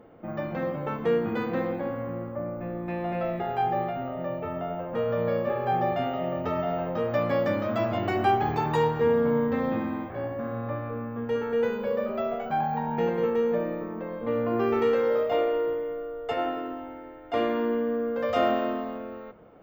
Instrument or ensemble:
solo piano